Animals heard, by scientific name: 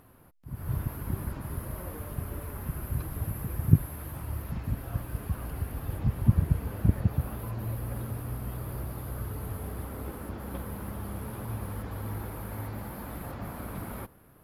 Cicadatra atra